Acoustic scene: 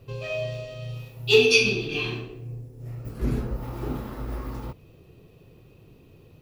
elevator